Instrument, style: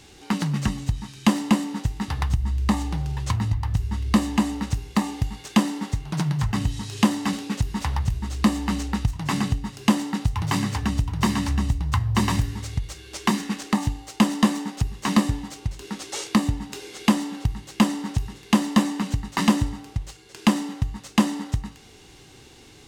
drum kit, latin